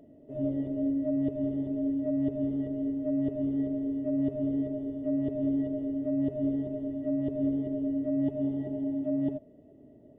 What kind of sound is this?
Pondering Something You're Unsure In a Dream
This is a single track of a song I wrote, the feel to it is one of uncertainty. Good for cinema, more serious than frivolous.
anxious, confused, dream, ponder, pondering, uncertain, unsure